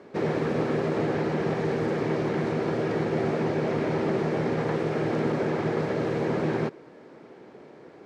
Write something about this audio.
20070815.outboard.motor
noise from an outboard motor in a zodiac boat, along with some waves splashing and voices speaking in Spanish.
field-recording, engine, boat, motor